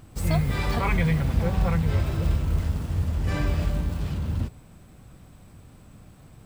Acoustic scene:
car